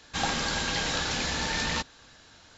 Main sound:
pump